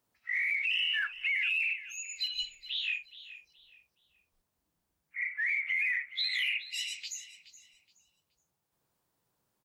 Common Blackbird 13 seq
Blackbird spring song, H4 recording, denoising with audacity.
nature, birdsong, H4, blackbird